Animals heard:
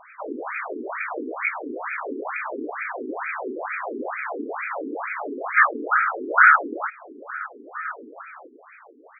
American Crow, Red-eyed Vireo